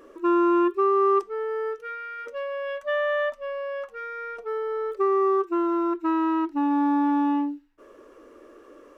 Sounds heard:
wind instrument and woodwind instrument, musical instrument, music